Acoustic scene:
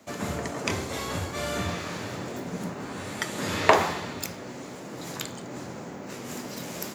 restaurant